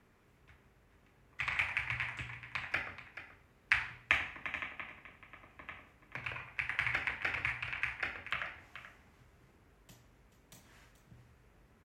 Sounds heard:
keyboard typing